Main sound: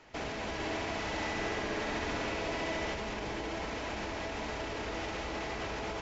fan